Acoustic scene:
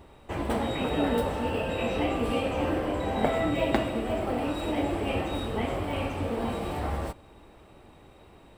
subway station